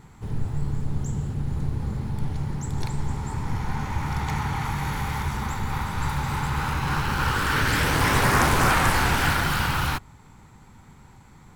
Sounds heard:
bicycle, vehicle